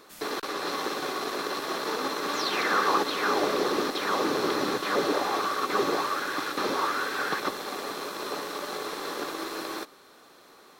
Radio annoyance
annoyance, electricity, error, futz, human, looping, medium, noise, radio, seamless, static, tempo, tune, tunning, voice